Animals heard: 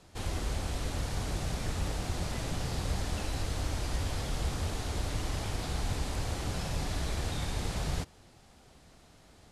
American Goldfinch, unidentified bird